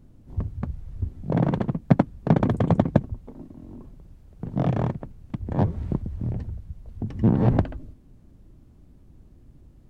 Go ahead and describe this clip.
Noise of making comfortable in car seats.